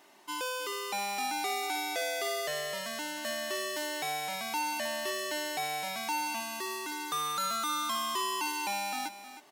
La Cucaracha Digital II Chime song 2.
cream, chime, Ice